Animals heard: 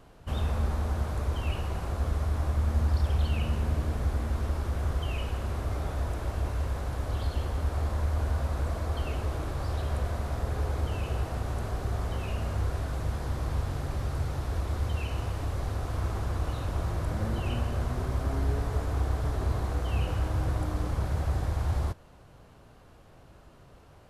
Baltimore Oriole, Red-eyed Vireo